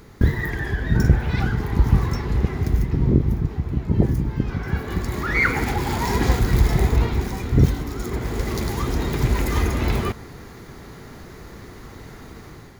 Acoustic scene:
residential area